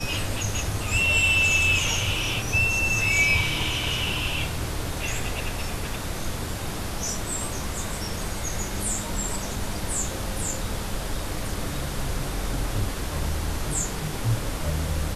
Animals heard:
Chestnut-capped Brushfinch, Yellow-headed Caracara